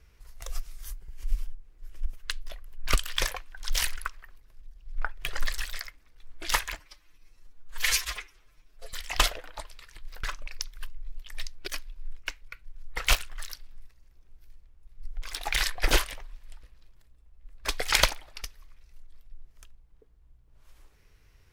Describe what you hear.
water spritzer bottle handling water slosh
bottle, handling, water